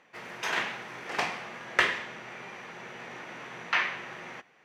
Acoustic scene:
cafe